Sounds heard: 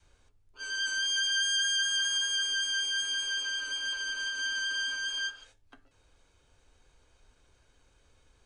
bowed string instrument, musical instrument, music